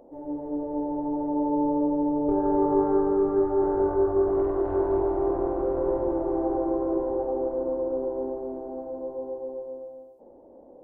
Some good long cinematic pads. Chorus, reverb, blur, multiband compression, a tiny bit of flange, and some bass boost to finish it off.